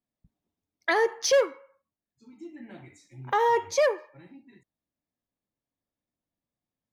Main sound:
sneeze